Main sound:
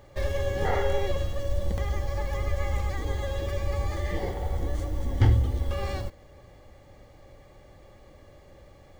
mosquito